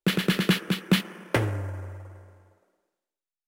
acoustic fills sound-effect